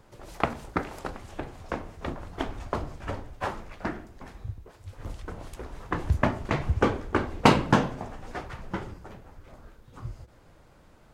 Steps stone 2(running)
Running on a stone surface.